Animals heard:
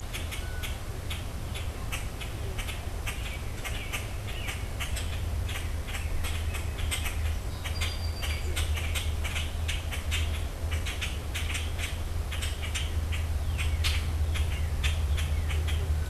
American Robin, Common Grackle, Song Sparrow